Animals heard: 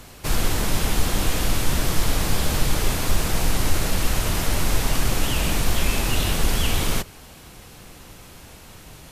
Scarlet Tanager